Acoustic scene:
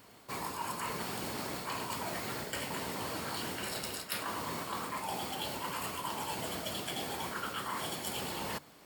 restroom